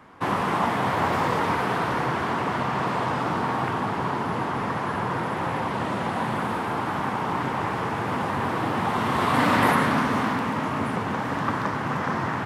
DC TUNNEL
Traffic tunnel in Washington, DC.
traffic, ambience, tunnel, street, cars, noise, dc, field-recording, city